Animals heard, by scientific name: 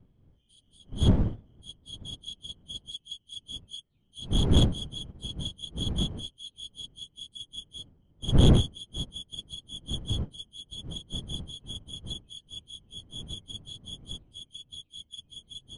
Gryllus campestris